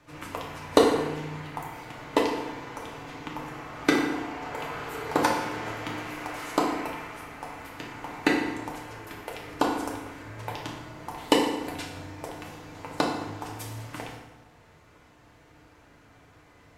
recorrido-leo
Based on Janet Cardiff´s audio walks, Leonardo did a field recording of a walk nearby the school and edited an audio file.